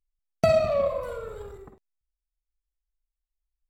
bew gunshot 1
A stylized laser gun firing sound effect.
Recording Credit (Last Name): Frontera
laser, synth, lazer, beam, sci-fi, pluck, gun, alien